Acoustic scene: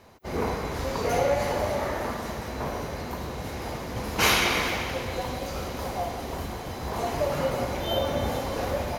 subway station